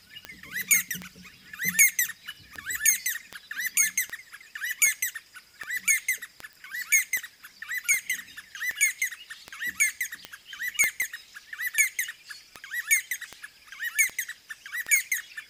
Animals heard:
D'Arnaud's Barbet